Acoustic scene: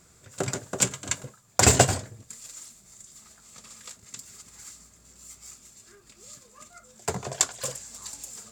kitchen